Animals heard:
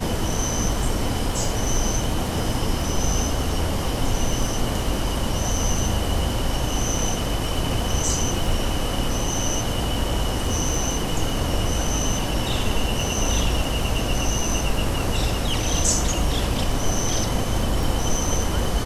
Rufous-capped Warbler